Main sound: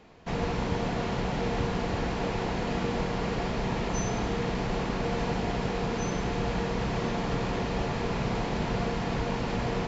fan